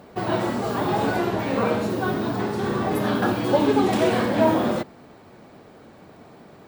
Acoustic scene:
crowded indoor